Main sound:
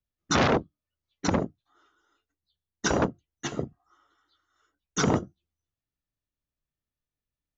cough